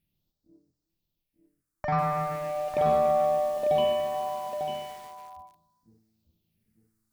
House Guitar Loop 2
Funky guitar loop
Funky, Loop